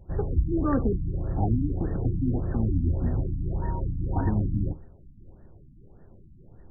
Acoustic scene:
car